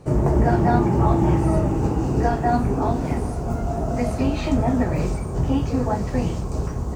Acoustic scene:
subway